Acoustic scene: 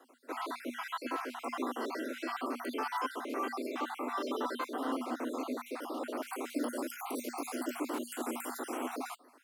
subway station